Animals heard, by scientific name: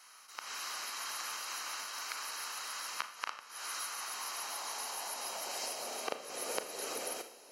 Tettigonia viridissima